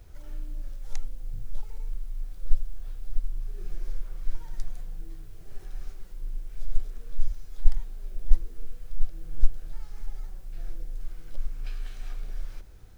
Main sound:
mosquito